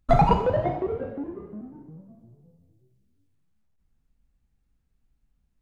Retro Game Sounds SFX 200
pickup, weapon, electric, fx, soundeffect, sounddesign, retrogame, sound, shoot, gun, sci-fi, sfx, effect, freaky